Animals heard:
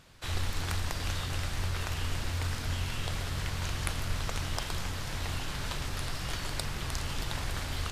Red-eyed Vireo